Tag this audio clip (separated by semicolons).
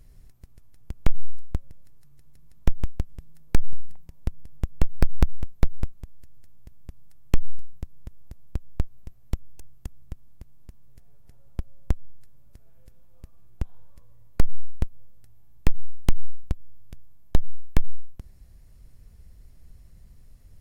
flicker; light; strobe; stroboscope